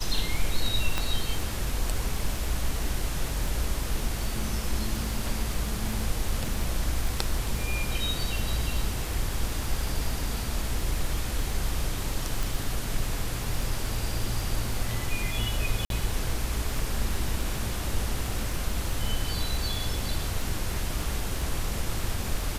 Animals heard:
Dark-eyed Junco, Hermit Thrush, Ovenbird